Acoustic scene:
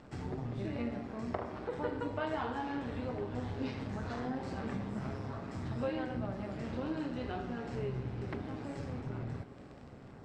cafe